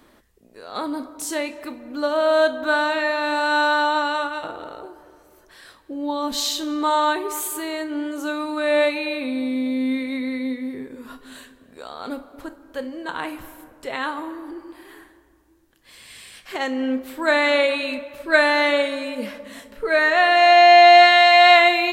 macabre female vocals
Vocal track clip taken from a song I made a while ago called "blood bath" (lyrics and complete track on my homepage). It's sort of a narration of insanity followed by religious guilt, so it's a bit dramatic heh.
I recorded this with my C3 mic, UA4FX audio interface, using sonar LE and cut it up in Ardour.
Chop it up, throw it in a blender, do whatever you like with it.
sing, dark, blood, catholicism, vocal, female, macabre, goth, insanity